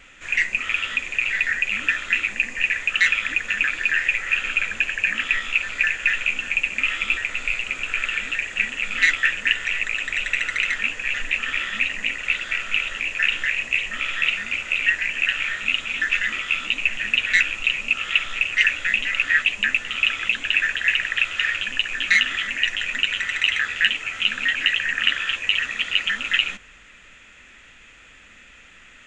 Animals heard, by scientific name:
Boana bischoffi, Leptodactylus latrans, Scinax perereca, Sphaenorhynchus surdus